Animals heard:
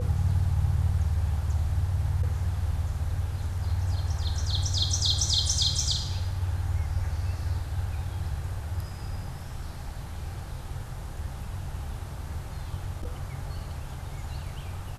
Brown-headed Cowbird, Gray Catbird, Ovenbird